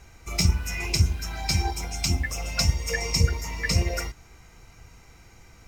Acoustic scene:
car